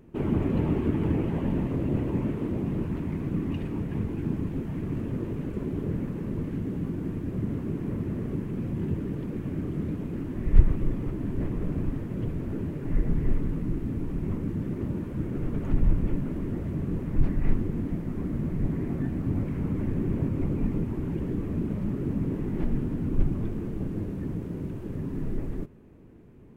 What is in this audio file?
Wind howling on a windy eastern cost night. Yes, it contains lots of classic whistles and howls!